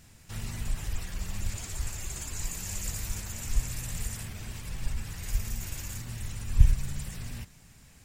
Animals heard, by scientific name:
Chorthippus biguttulus